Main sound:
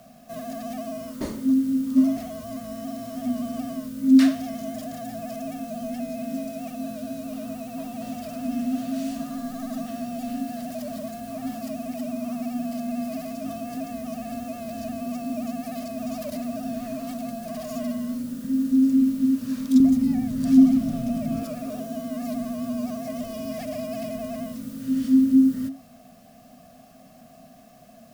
mosquito